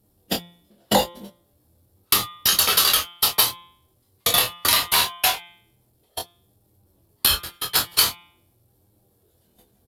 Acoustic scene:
kitchen